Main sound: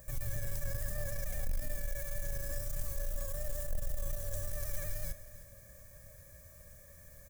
mosquito